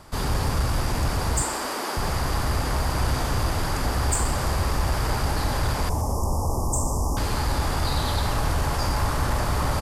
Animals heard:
American Goldfinch, Northern Cardinal, unidentified bird